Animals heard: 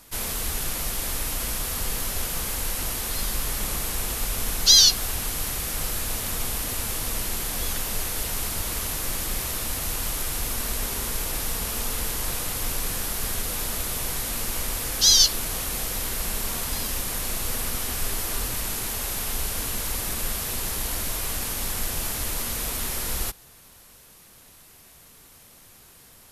Hawaii Amakihi